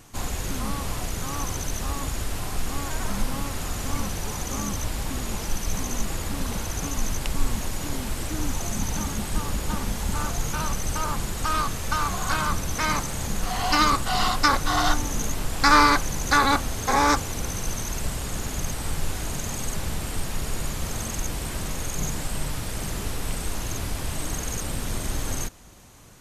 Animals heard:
Egyptian Goose